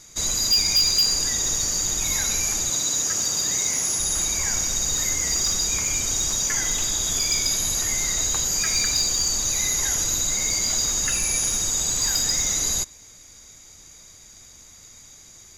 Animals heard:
Barred Forest-Falcon, Hauxwell's Thrush